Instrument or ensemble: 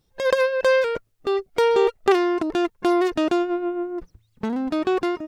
acoustic guitar